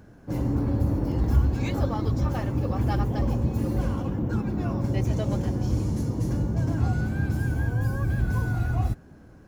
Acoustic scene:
car